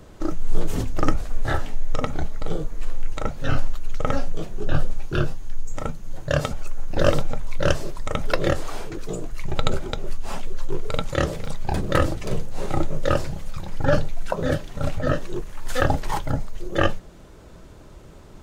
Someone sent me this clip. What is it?
big pigs
pigs recorded on octava
brazil, countryside